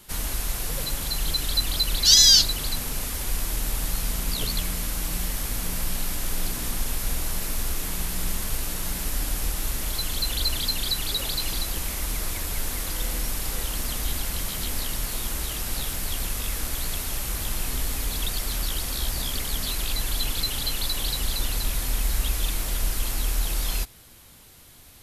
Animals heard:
Eurasian Skylark, Hawaii Amakihi